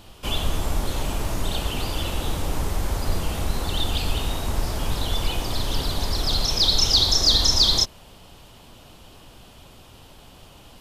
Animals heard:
Eastern Wood pewee, Ovenbird, Red-eyed Vireo